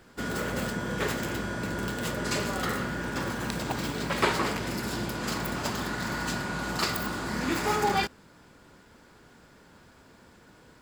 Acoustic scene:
cafe